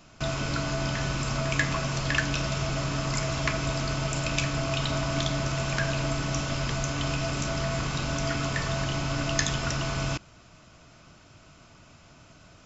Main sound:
pump